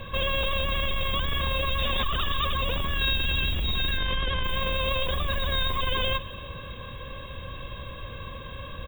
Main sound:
mosquito